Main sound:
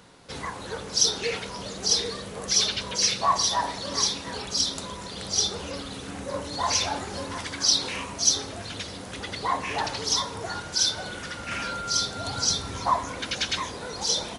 rain